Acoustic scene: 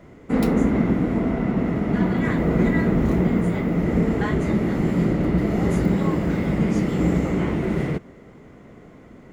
subway